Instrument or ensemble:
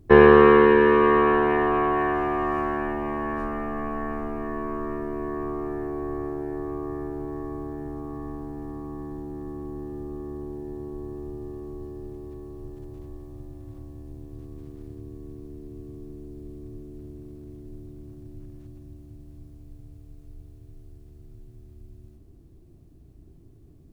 grand piano